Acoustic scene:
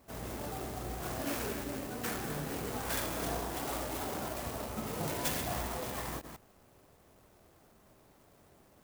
restaurant